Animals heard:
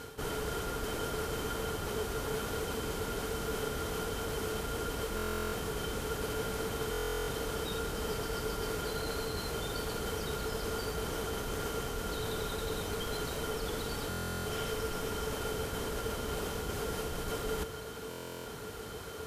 Winter Wren